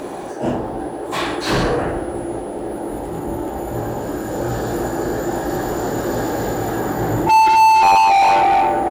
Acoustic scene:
elevator